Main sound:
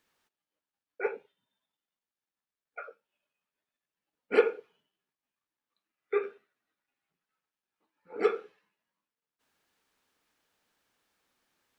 sigh